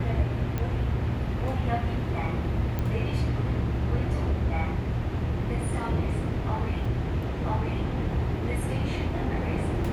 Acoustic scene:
subway